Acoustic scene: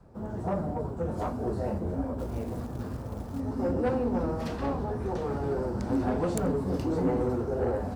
crowded indoor